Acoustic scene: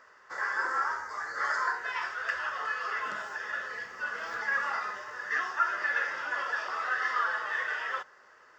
crowded indoor